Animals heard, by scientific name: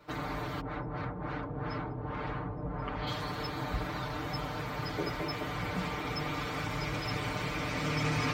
Ornebius kanetataki